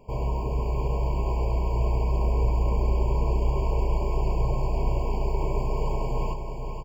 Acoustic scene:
elevator